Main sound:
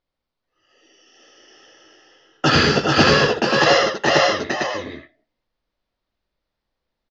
cough